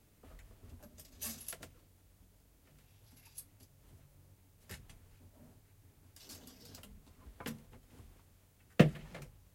Kangaspuut / Old wooden loom from 1857, weaving a rag rug
Vanhat puiset kangaspuut, v. 1857. Kudotaan räsymattoa.
Paikka/Place: Suomi / Finland / Vihti, Ojakkala
Aika/Date: 11.08.1987
Field-Recording, Weaving, Matto, Weave, Soundfx, Suomi, Kangaspuut, Kutoa, Kutominen, Finnish-Broadcasting-Company, Matonkudonta, 1900th, Finland, Rag-rug, Rug, Loom, Tehosteet, Yle, 1800-luku, Yleisradio